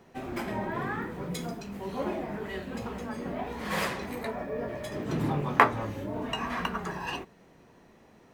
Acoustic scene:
crowded indoor